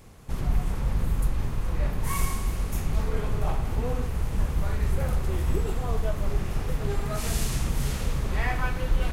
Recorded with Roland R05 - Noisy street in Tatuape, Sao Paulo, Brazil